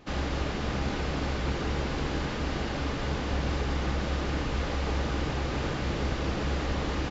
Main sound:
fan